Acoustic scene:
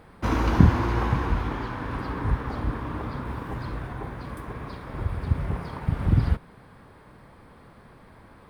residential area